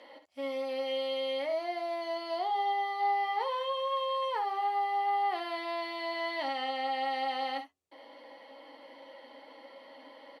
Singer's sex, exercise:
female, arpeggios